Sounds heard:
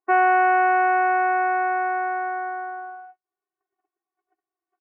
keyboard (musical), musical instrument, music